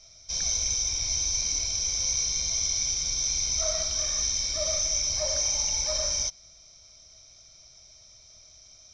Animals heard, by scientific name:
Physalaemus cuvieri